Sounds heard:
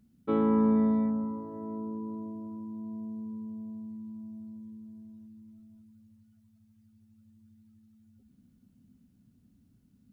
guitar, plucked string instrument, musical instrument, music